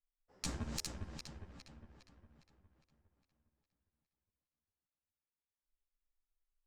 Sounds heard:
fire